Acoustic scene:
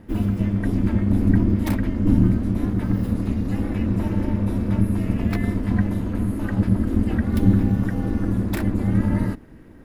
car